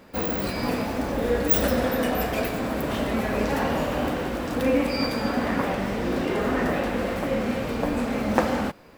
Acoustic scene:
subway station